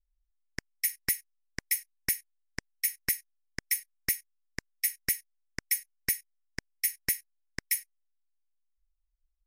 Sincopa suave(ejercicio1)
Sonido con sincopa suave